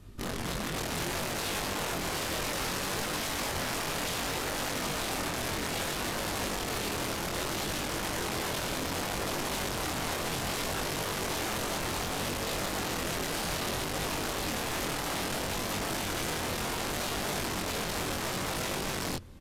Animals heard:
Black-throated Blue Warbler, Pine Warbler, Red-eyed Vireo